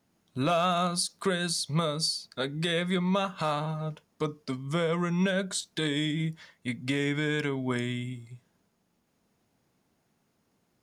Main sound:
sigh